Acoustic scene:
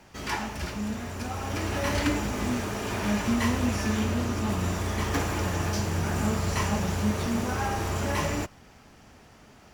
cafe